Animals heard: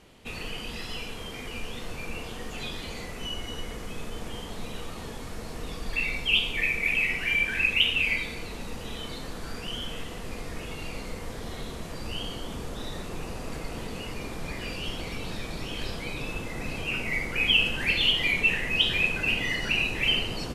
Apapane, Hawaii Amakihi, Red-billed Leiothrix